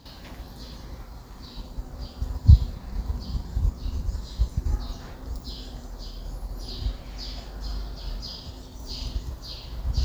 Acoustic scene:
park